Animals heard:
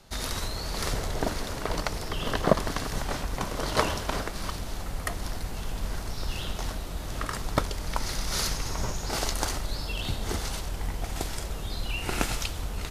Eastern Wood pewee, Red-eyed Vireo